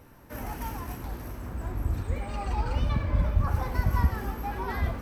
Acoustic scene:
park